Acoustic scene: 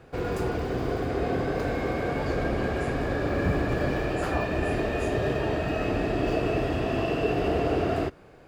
subway